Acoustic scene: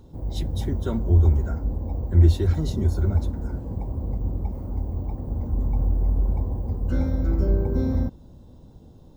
car